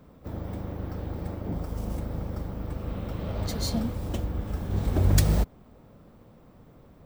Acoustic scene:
car